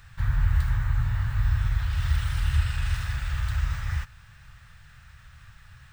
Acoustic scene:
car